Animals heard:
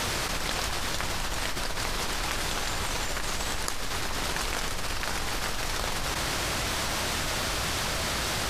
Blackburnian Warbler